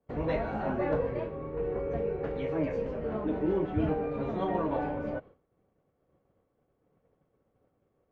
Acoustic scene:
crowded indoor